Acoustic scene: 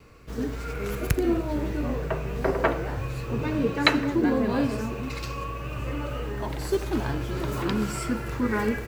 restaurant